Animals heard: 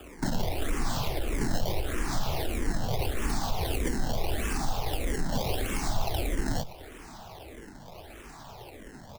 Ovenbird, Red-eyed Vireo, Wood Thrush